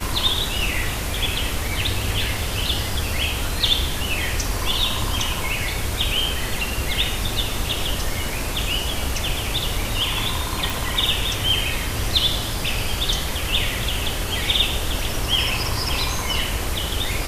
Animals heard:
Black-headed Grosbeak, Hermit Warbler, Orange-crowned Warbler